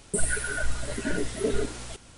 262827 beachman maybe-thats-it Cleaned
paranormal, anomaly